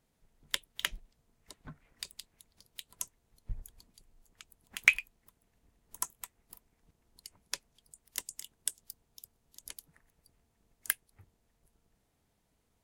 Me crushing a soda can with a seat clamp.